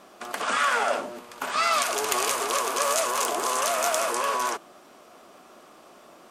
Killing the paper shredder with too many sheets. Then trying to get the paper out backwards and forwards. Etc.